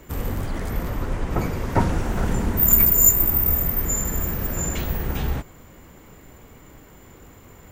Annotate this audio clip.
City Sidewalk Noise with Drain Bump & Car Breaking Squeeks
public, field-recording, car, city, nyc, bump